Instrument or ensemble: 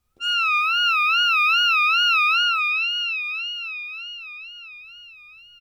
accordion